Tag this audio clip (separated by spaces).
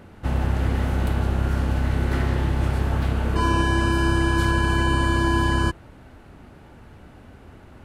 Paris-subway metro doors underground subway field-recording tone